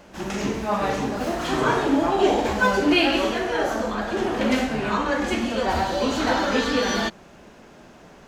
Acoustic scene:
crowded indoor